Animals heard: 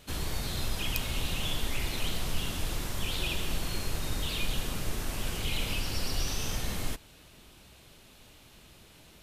Black-capped Chickadee, Black-throated Blue Warbler, Red-eyed Vireo